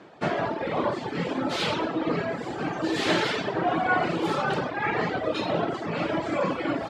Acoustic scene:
cafe